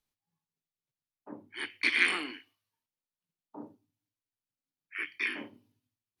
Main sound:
throat clearing